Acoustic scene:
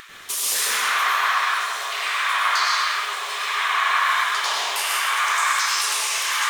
restroom